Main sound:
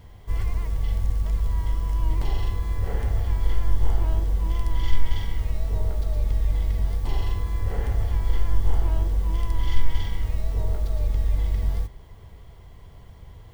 mosquito